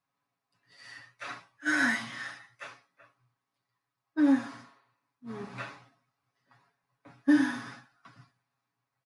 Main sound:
sigh